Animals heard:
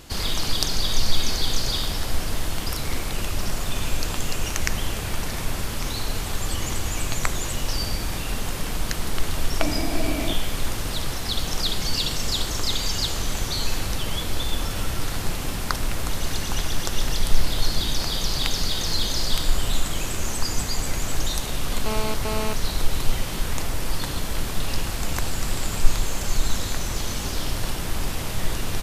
American Robin, Black-and-white Warbler, Ovenbird, Rose-breasted Grosbeak, Unknown